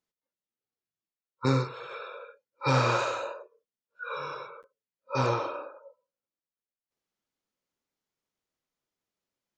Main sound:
sigh